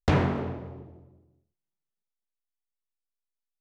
Dark Timpani 5
A dark Timpani with a lot of low-end No.5. Have fun!